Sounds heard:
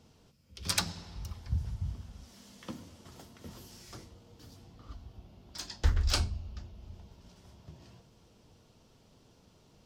door open close, footsteps